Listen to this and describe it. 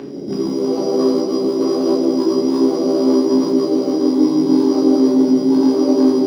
Vocal Synth Loop
Created with vocal sample, into simpler, created with fades and start point and playing two cords, i believe c minor and c major, i wouldn't know any better..
enjoy the loop
Vocal, cmajor, cminor, dance, ears, easy, electronic, fun, loop, loopage, loopmusic, loops, noise, piano, sample, simpler, snyth, sound, trance, vibe